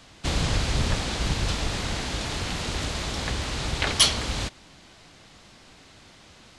Padlocked Gate on Stormy Night
This is the sound of large wooden gates padlocked together with a chain, shifting about in the strong wind.
Dragged, Padlock, Weather, Wooden-gate